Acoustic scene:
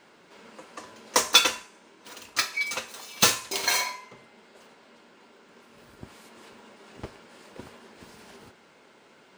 kitchen